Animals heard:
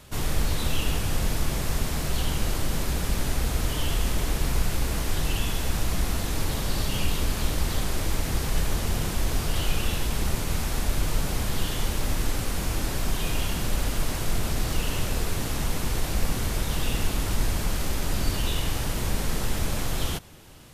Red-eyed Vireo